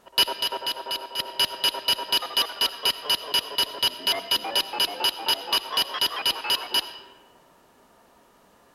Freya a speak and math. Some hardware processing.
circuit-bent, glitch, speak-and-math